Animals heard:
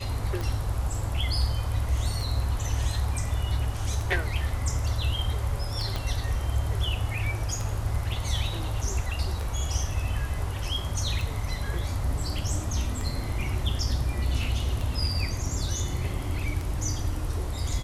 Gray Catbird, Wood Thrush